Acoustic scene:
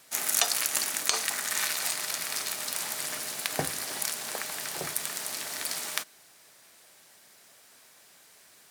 kitchen